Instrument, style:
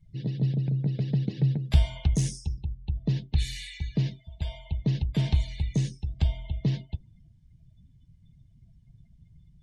drum kit, blues